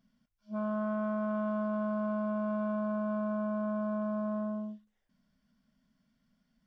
Clarinet - Gsharp3
Part of the Good-sounds dataset of monophonic instrumental sounds.
instrument::clarinet
note::Gsharp
octave::3
midi note::44
good-sounds-id::3285
clarinet, good-sounds, Gsharp3, multisample, neumann-U87, single-note